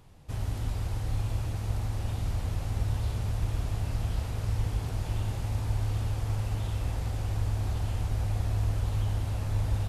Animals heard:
Red-eyed Vireo